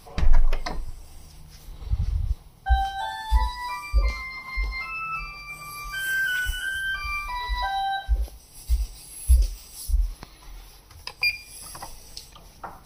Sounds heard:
bell ringing, door open close, footsteps